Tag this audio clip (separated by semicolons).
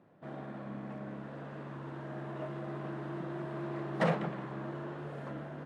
excavator; work